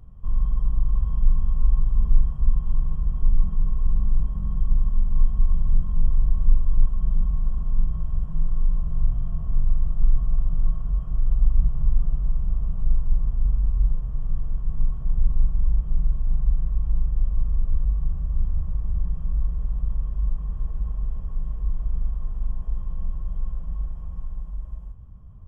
Atmospheric sound for any horror movie or soundtrack.
Atmosphere, Evil, Freaky, Halloween, Horror, Scary, Terror